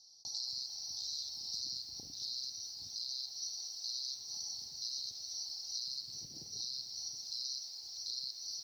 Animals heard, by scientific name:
Cyclochila australasiae